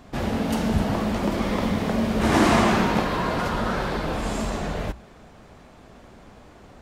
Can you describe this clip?
soundscape in USJ
At first, the cars pass through in front of the school. And then, the people were talking around and pass by us when we went through the school-yard. We walked up the stairs and pass through the playground, we heard children playing basketball. We heard the balls hit the ground and the children screaming and shouting. Beside that, there was a sound of repairing near the terrace. At the end, we arrived canteen and we heard the students talking.
playground, kids, children, shouting, basketball, school, canteen, playing, the-birds